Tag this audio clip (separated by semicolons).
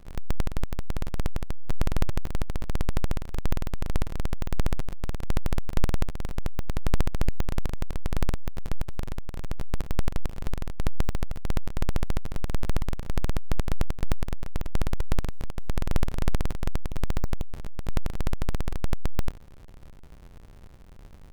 field-recording; ic; intercity-train; railway; train; traincompartment